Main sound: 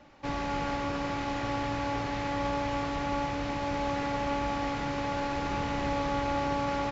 fan